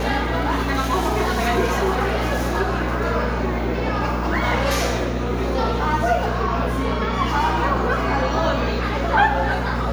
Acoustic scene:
crowded indoor